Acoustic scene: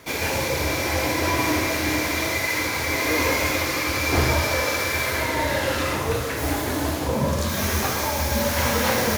restroom